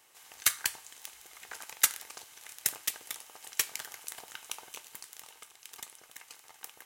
Cracking And Frying An Egg, Over Easy
A stereo recording of an egg being cracked and fried in a pan, about 1m 6s into the recording the pan is tilted and the egg flipped over. Rode NT4 > FEL battery pre-amp > Zoom H2 Line In
sizzle, egg, spit, pop, stereo